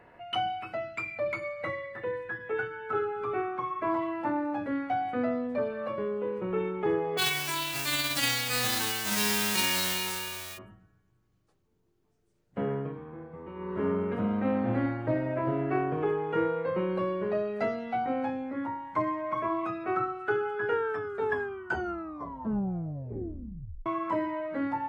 Practice Files from one day of Piano Practice (140502)
Piano, Practice, Logging